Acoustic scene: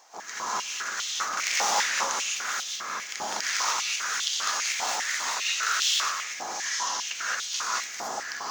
car